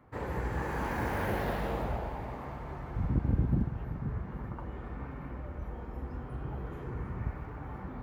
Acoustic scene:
street